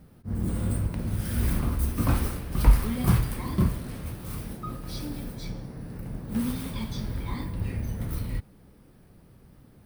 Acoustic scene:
elevator